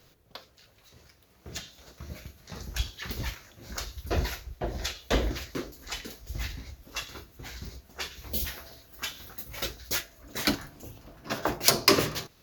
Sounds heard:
door open close, footsteps